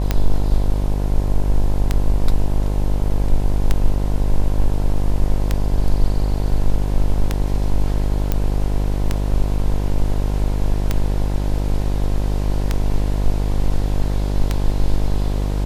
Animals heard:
Ovenbird, Pine Warbler